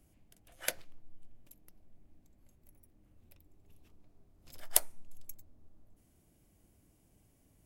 lock, open, close 1
Sound of locking and unlocking door.
close, lock, latch, unlock, open